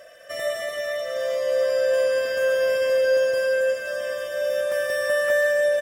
This is the background music that I have created for my first game in GarageBand with String Movements. It can work best when you include it with dark and gloomy themed scenes for a movie or a game. I would love to know where you will be using it!